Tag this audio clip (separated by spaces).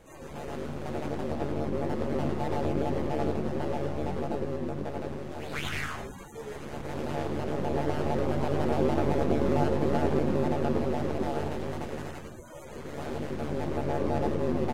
Machine Machinery Mechanical Sci-fi Synthetic